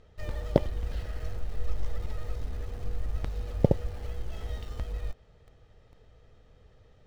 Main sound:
mosquito